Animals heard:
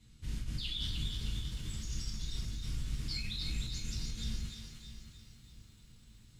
Black-capped Chickadee, Blue-headed Vireo